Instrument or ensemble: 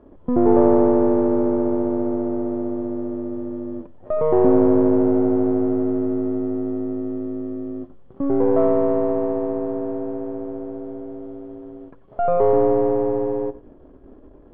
electric guitar